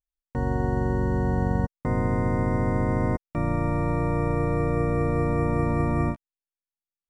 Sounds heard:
organ, keyboard (musical), musical instrument, music